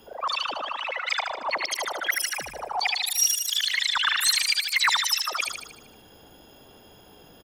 The sound is a Juno 6 synth emulating (sort of) the sound of a cassette being rewound very quickly.